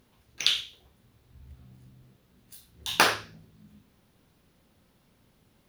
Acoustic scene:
restroom